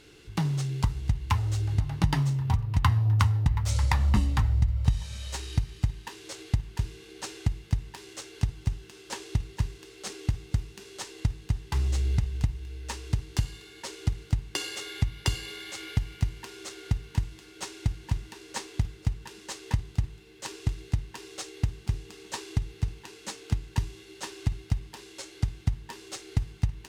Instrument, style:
drum kit, latin